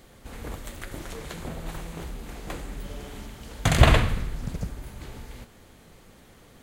Someone walking towards a door, and shutting it.